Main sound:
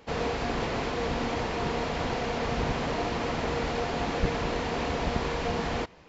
fan